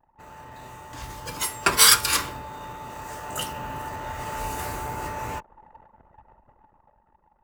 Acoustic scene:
kitchen